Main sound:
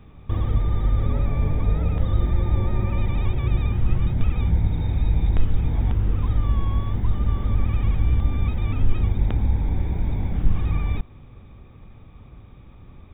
mosquito